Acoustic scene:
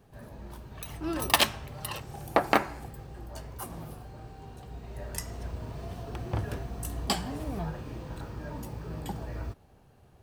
restaurant